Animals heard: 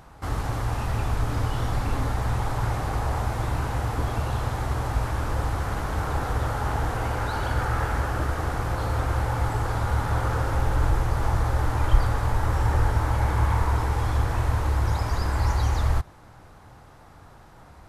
Yellow Warbler